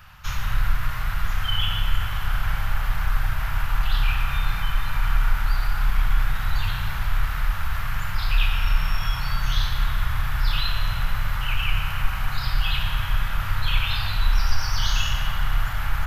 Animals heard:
Black-throated Blue Warbler, Black-throated Green Warbler, Eastern Wood pewee, Hermit Thrush, Red-eyed Vireo